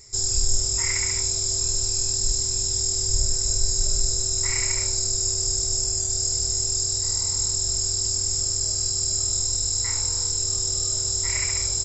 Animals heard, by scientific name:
Boana albopunctata